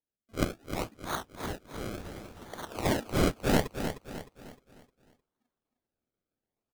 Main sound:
sniff